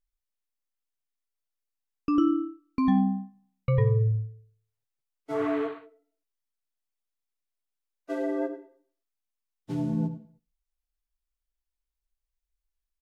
Menu sounds
The sounds that I made and they sound like Playstation 3 and Discord